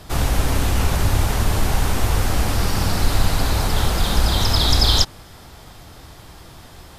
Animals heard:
Ovenbird, Pine Warbler